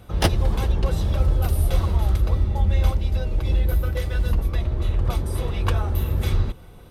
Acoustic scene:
car